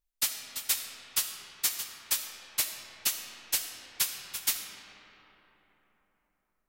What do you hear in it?
Hats
Made in Reason, EDS06s
hat, hats, techno